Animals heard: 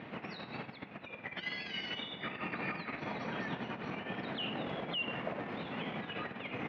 Apapane, Hawaii Amakihi